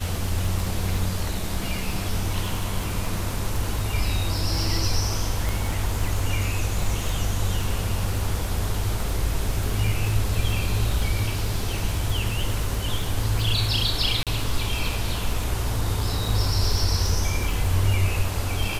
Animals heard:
American Robin, Black-and-white Warbler, Black-throated Blue Warbler, Mourning Warbler, Ovenbird, Scarlet Tanager, Veery